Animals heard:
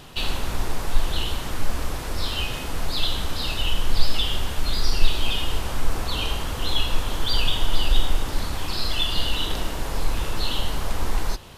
Red-eyed Vireo